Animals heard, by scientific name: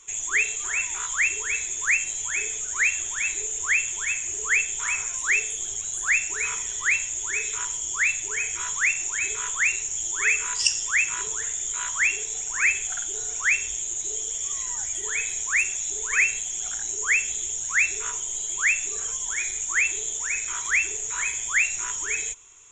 Boana raniceps, Dendropsophus minutus, Leptodactylus fuscus, Leptodactylus labyrinthicus, Physalaemus nattereri, Scinax fuscovarius